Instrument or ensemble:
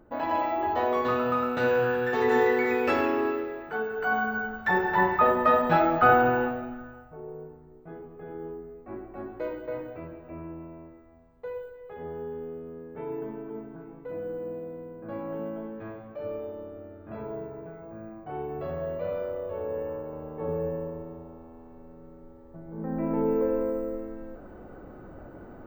solo piano